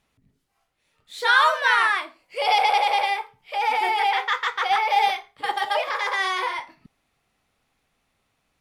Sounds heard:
laughter, human voice